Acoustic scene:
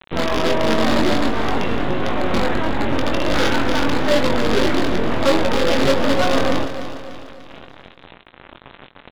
crowded indoor